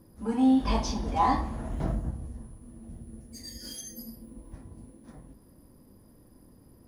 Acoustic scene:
elevator